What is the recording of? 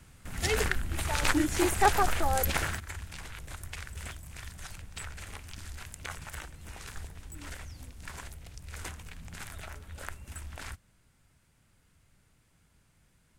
steps in the woods 01
walking in a urban forest, with leaves and foliage on ground.
birds on background.
footsteps, forest, step, steps, walk, walking, woods